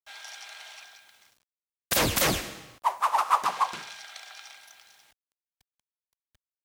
Grappling gun firing, followed by whipping sounds, and finished with a hit and tape winding noise.